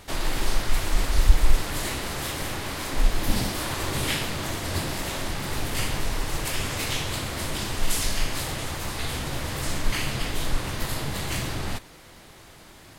My field recording of the rain at my house in Bangkok, Thailand, but then the rain began to stop. You can are also hear some building construction sound slightly in the background.
Recorded with Zoom H1.
bangkok, construction, rain, raining